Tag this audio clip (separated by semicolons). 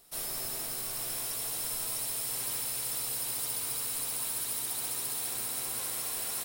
close; drone; engine; flying; h6; helicopter; launch; plane; propeller; quadrocopter; swirl; xy